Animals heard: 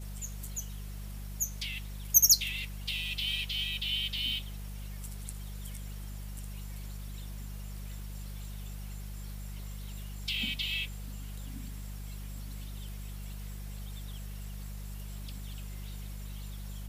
Somali Tit